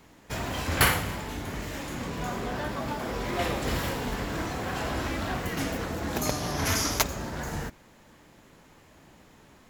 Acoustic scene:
crowded indoor